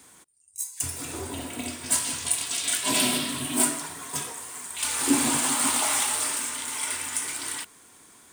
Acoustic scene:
restroom